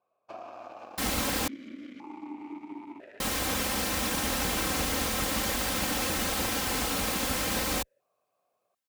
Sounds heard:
aircraft, vehicle